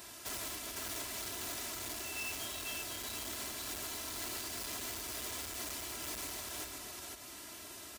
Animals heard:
Black-throated Blue Warbler, Hermit Thrush